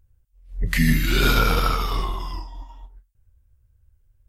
Monster Growl 01
The growl of a monster.
growl, zombie, scary, horror, monster, creepy